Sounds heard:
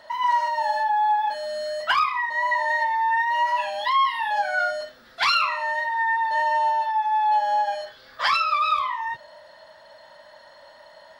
alarm, dog, domestic animals and pets, animal